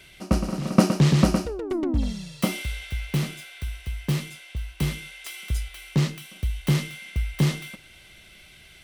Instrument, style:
drum kit, latin